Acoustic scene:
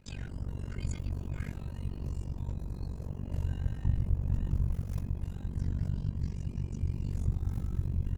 car